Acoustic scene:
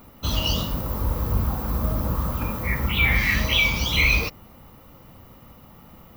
park